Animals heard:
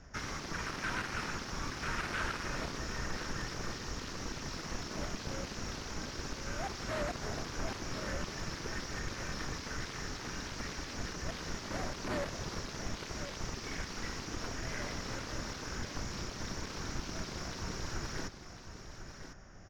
Buff-throated Woodcreeper, Collared Trogon, Golden-crowned Spadebill, Gray Antwren, Grayish Mourner, Plumbeous Pigeon, Ringed Woodpecker, Russet-backed Oropendola, Thrush-like Wren, Undulated Tinamou, Wing-barred Piprites, Yellow-margined Flycatcher, unidentified bird